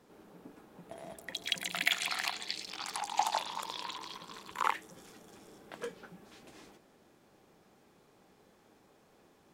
One of the most beautiful man-made sounds is coffee pouring into a mug. Made on June 23rd, 2016 using a Sennheiser ME66 Microphone going into a Marantz PMD661.
coffee, morning-routine, pouring